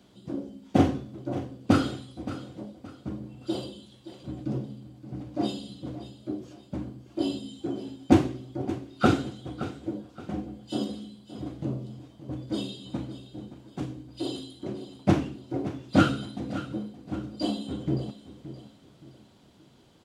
BR 051-1 VN ChamMusic
Cham music and dances.
This is a file recorded in Vietnam in October 2008, in which you can hear the traditional music and dances of Cham people.
Recorder : Boss Micro BR.
music, culture, people, Vietnam, instruments, cham, drums, dance, voices, traditional, ethnic